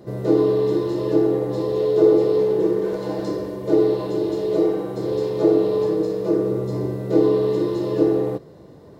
Gong being used as a plate reverb. That is, sound is being sent into the gong with a speaker.